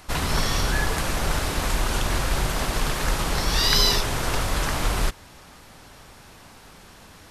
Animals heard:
unidentified bird